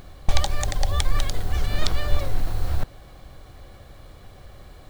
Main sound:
mosquito